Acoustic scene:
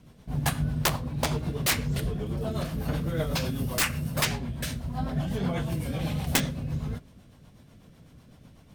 crowded indoor